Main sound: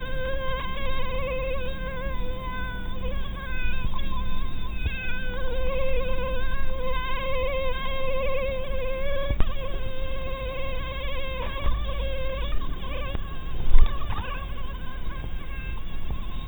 mosquito